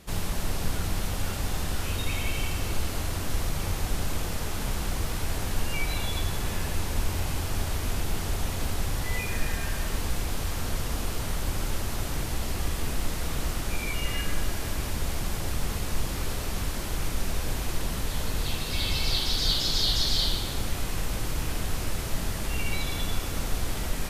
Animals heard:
Ovenbird, Wood Thrush